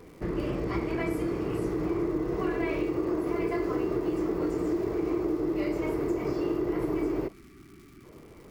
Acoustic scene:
subway